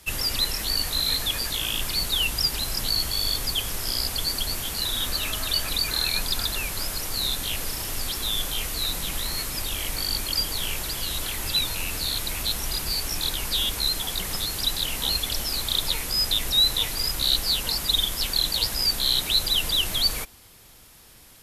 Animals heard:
Eurasian Skylark